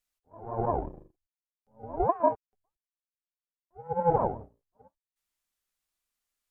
gutteral guys
Synth talking with amplitude modulation.